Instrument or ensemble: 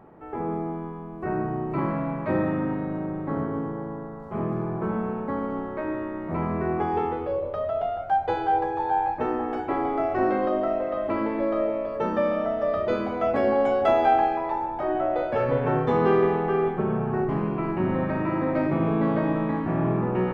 solo piano